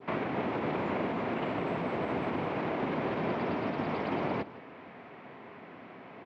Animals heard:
Dark-eyed Junco, Golden-crowned Kinglet, Western Tanager